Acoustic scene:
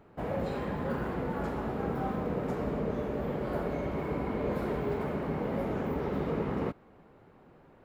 subway station